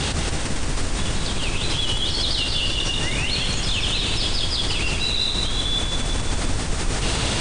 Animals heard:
Purple Finch